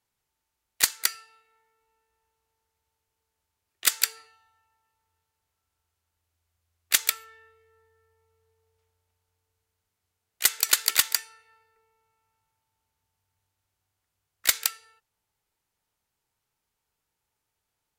One of my Zapper lightguns, an accessory of the Nintendo Entertainment System. I tried to give a variety of trigger pulls.
Recorded with a CAD GXL2200 microphone.
nintendo, trigger